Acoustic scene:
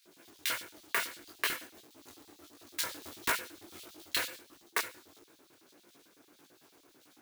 kitchen